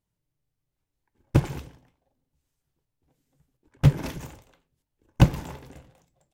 box-dropping-with-stones
Dropping a small, closed cardboard box with stones and shells inside it onto a wooden floor.
Recorded with yeti USB condenser.
case, chest, crate, impact, land, thud, wood, wooden